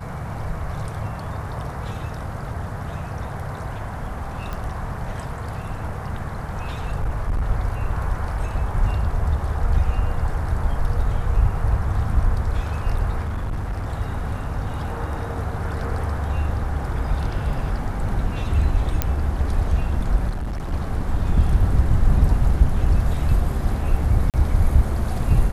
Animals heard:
Blue Jay, Common Grackle